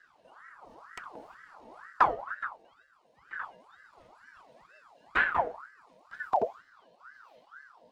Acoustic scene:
kitchen